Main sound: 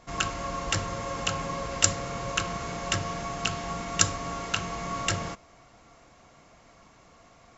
valve